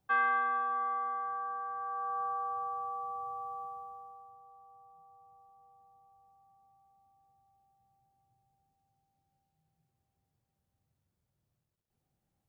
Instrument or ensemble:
tubular bells